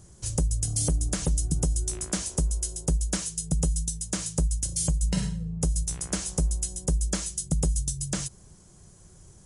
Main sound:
rooster crow